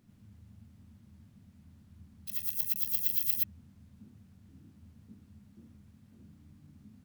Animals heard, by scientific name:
Parnassiana chelmos